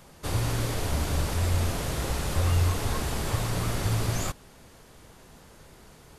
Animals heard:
Chestnut-capped Brushfinch